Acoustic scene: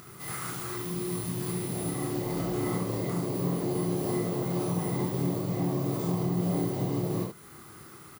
elevator